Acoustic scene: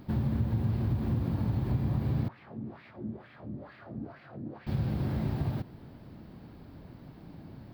car